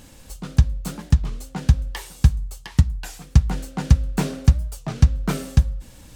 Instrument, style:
drum kit, afrocuban